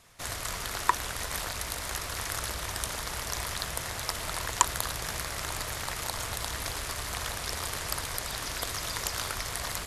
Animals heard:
Ovenbird